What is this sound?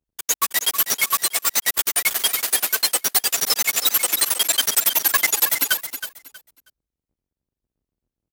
Metallic sound first granulated, then combfiltered, then waveshaped. Very resonant.`
comb, resonance, metal, waveshape, grain